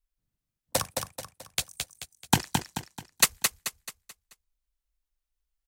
Mining Mineral Ice Picking Crystal
crystal, farm, gathering, harvest, icepick, mine, mining